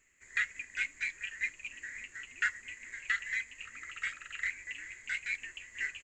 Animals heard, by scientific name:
Boana bischoffi, Leptodactylus latrans, Sphaenorhynchus surdus